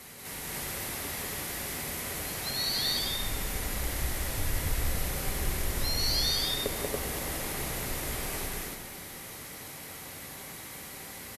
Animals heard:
Hawaii Amakihi